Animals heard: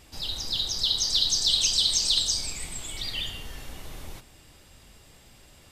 Black-and-white Warbler, Ovenbird, Red-eyed Vireo